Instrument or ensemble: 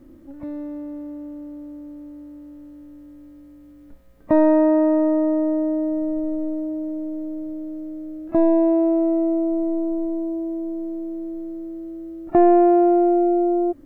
electric guitar